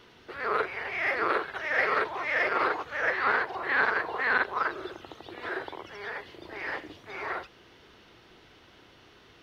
An early morning recording from the banks of the Rhine river in Eglisau Switzerland.
Biophonic invasion of the Marsh frog (Pelophylax ridibundus) that is taking over the area.
Croaking frogs
Birds singing
Swans landing and taking flight
fish jumping
Busy early wildlife down on the river